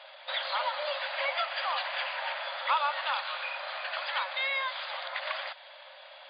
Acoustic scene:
park